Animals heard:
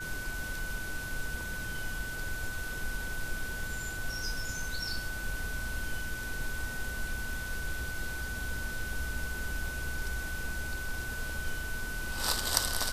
Blue Jay, Brown Creeper